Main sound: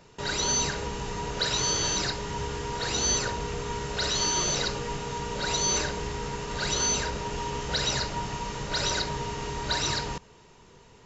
slide rail